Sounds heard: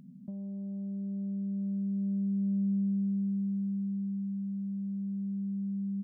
bass guitar, guitar, plucked string instrument, musical instrument, music